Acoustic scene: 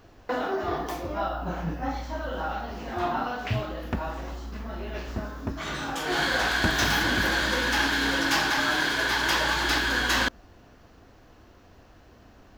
crowded indoor